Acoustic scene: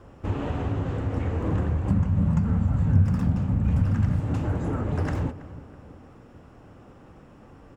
bus